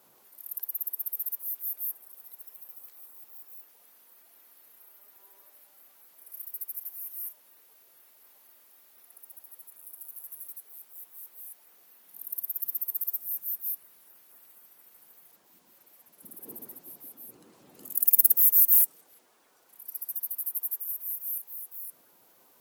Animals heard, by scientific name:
Neocallicrania selligera